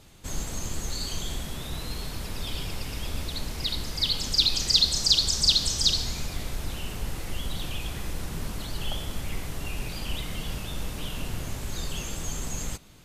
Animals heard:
American Robin, Black-and-white Warbler, Eastern Wood pewee, Ovenbird, Red-eyed Vireo, Rose-breasted Grosbeak, Scarlet Tanager